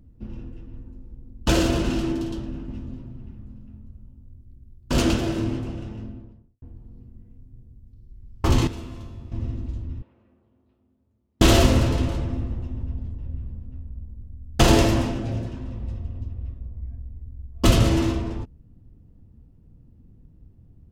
TH SFX - Rattling metal hits
Playing with a noisy metal shelf to get a bunch of different sounds. Recorded with a Rode NTG3 shotgun mic into a Zoom F8 field recorder.
Rode-NTG3, Explosion, metal-grinding, Hit, impact, Zoom-F8